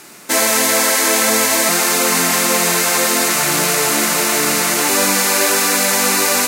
Hardstyle loop - Chords 1
Chord loop, 150 bpm !!
Programs used..:
Fl Studio 20.
Sylenth 1, for the lead sound.
Parametric eq 2, for eq.
FL reeverb2, for reeverb and a small delay/echo.
it this thing on ?